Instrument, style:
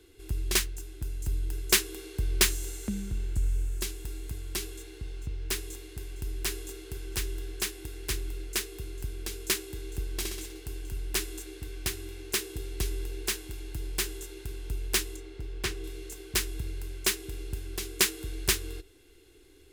drum kit, latin